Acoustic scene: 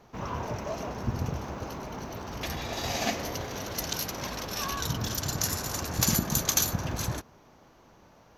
street